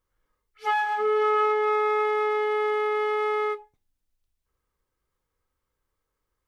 Flute - Gsharp4 - bad-attack
Part of the Good-sounds dataset of monophonic instrumental sounds.
instrument::flute
note::Gsharp
octave::4
midi note::56
good-sounds-id::3067
Intentionally played as an example of bad-attack
flute, good-sounds, Gsharp4, multisample, neumann-U87, single-note